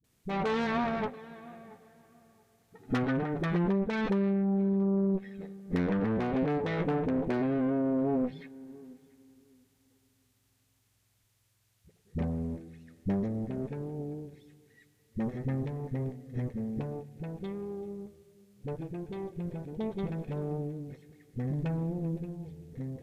doodling nonusb
Testing the DS-40 in various USB class settings to determine if the unit can work as a cheap USB interface. Various settings of mic sensitivity and USB setting. This is a comparison of using the unit to record direct from guitar processor output.